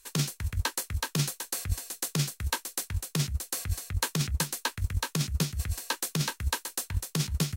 SevenOSeven Dry
A TR 707 drumloop without FX, 80's like, 120 Bpm
Breakdance, Rap, TR, Ableton, Drumloop, Drum-machine, Rythme, Hiphop, Beatbox